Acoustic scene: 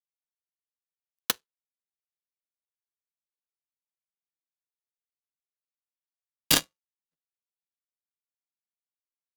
kitchen